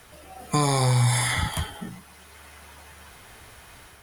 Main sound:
sigh